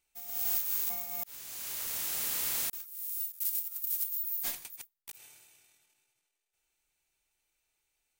bumble seeds
created this collage using sound forge and some white noise to start off with - only effected using cut, paste, eq, reverse, and reverb
experiment, crackle, crunch, texture, hiss, smear, glitch